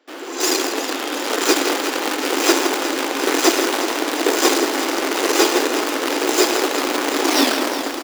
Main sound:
slide rail